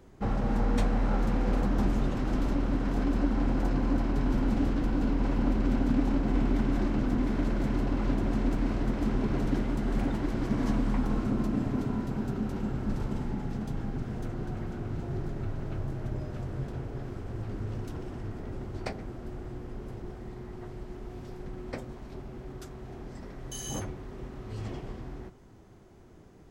polish tram 105N
105n, streetcar, tram